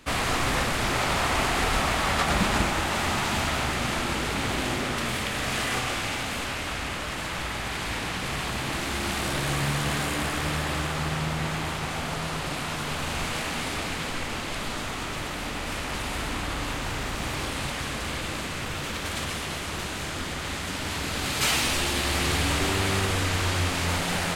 сars driving dirt 2
Cars driving on a dirt. Early spring. Entrance to the Oktyabrskiy bridge.
Recorded 31-03-2013.
XY-stereo.
Tascam DR-40, deadcat